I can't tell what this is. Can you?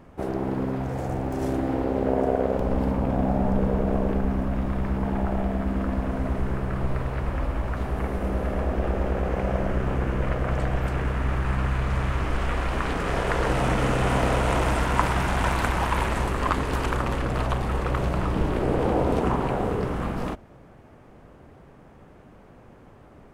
One helicopter flies over the street in the city.
Recorded at 2012-11-01.
city, helicopter, street, town, noise